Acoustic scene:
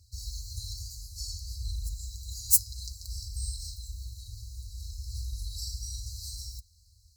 restaurant